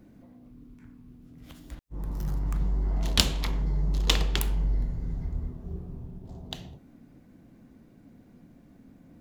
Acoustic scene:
elevator